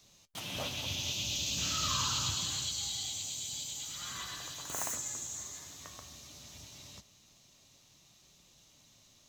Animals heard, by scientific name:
Neotibicen tibicen